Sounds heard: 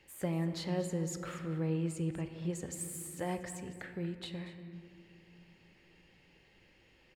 human voice